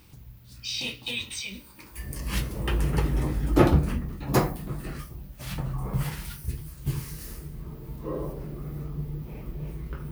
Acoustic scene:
elevator